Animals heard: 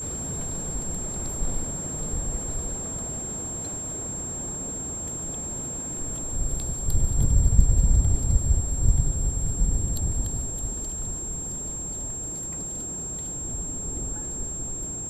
Canada Goose